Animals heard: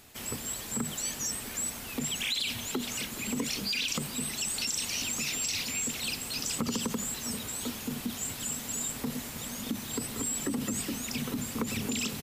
Red-cheeked Cordonbleu, Superb Starling